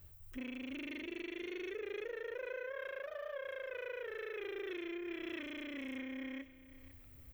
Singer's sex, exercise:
female, scales